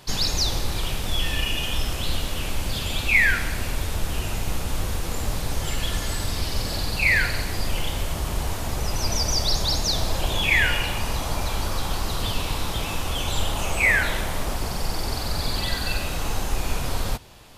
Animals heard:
Blackburnian Warbler, Chestnut-sided Warbler, Ovenbird, Pine Warbler, Red-eyed Vireo, Scarlet Tanager, Veery, Wood Thrush